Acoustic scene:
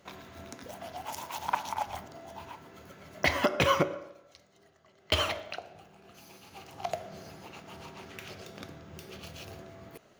restroom